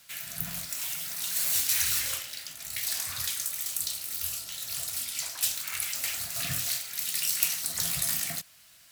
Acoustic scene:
restroom